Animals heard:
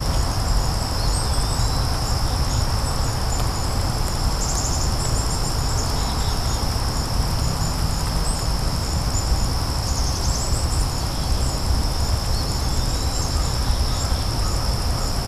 Black-capped Chickadee